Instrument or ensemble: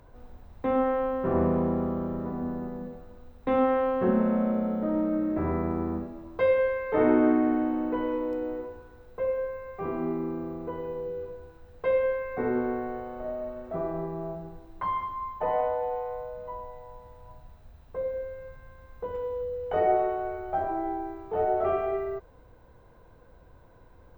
solo piano